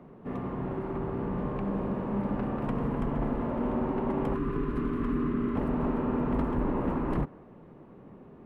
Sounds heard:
accelerating and revving and vroom, engine